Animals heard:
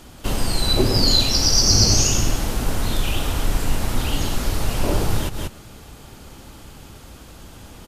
Black-throated Blue Warbler, Red-eyed Vireo, Scarlet Tanager